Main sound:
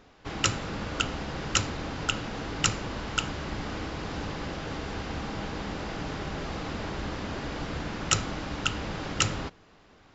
valve